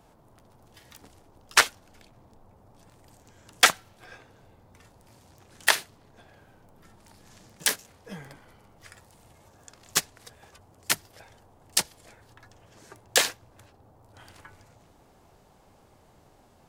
Digging with a shovel in dirt. Heavy breathing. Sennheiser MKH-416 microphone in Rycote zeppelin, Sound Devices 442 mixer, Edirol R4-Pro recorder.